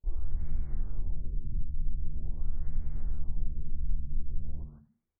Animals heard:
American Robin, Blue-headed Vireo, Scarlet Tanager